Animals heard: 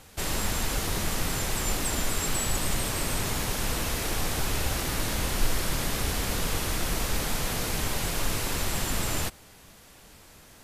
Golden-crowned Kinglet